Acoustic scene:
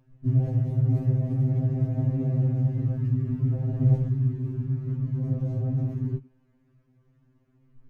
bus